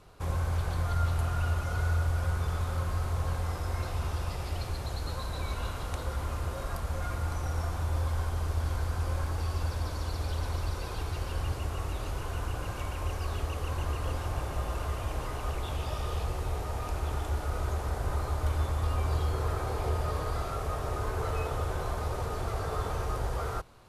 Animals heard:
Canada Goose, Northern Flicker, Red-winged Blackbird, Swamp Sparrow, Wood Thrush